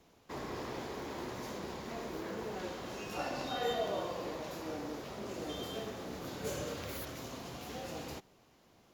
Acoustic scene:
subway station